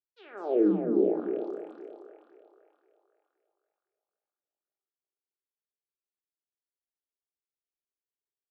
Diversion Squelch 1
Pretty self explanatory, a classic psy squelch :)